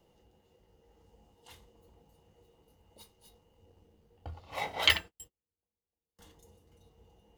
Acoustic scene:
kitchen